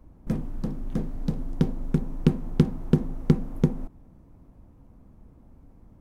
Footstep sound on slightly echoey metallic floor